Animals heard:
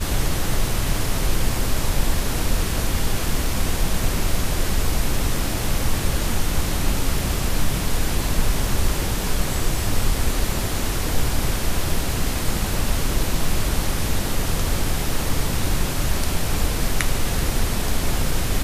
Golden-crowned Kinglet